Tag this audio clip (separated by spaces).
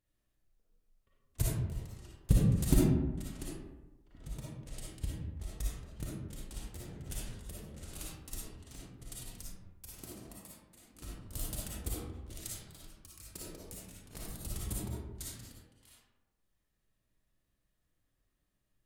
noise rustle thump